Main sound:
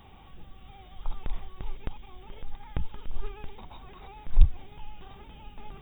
mosquito